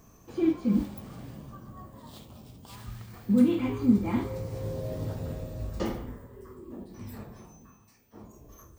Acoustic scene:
elevator